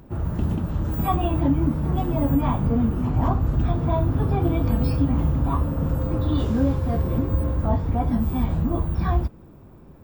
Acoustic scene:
bus